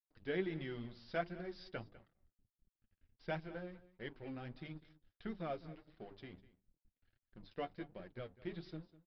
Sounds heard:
male speech and man speaking, speech, human voice